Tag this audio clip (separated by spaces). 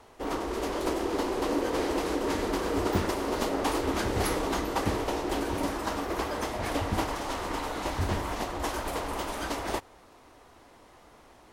Ride Thailand Train Wheels